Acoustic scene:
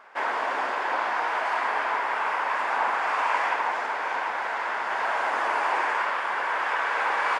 street